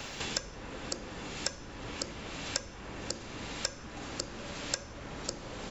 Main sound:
valve